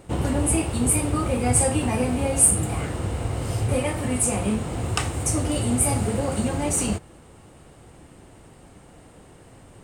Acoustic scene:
subway